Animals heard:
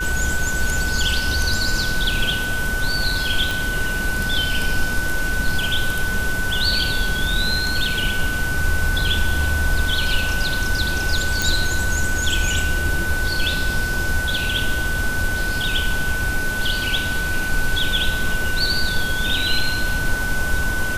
Black-and-white Warbler, Chestnut-sided Warbler, Eastern Wood pewee, Ovenbird, Red-eyed Vireo